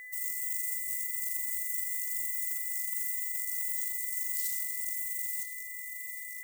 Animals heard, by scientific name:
Stauroderus scalaris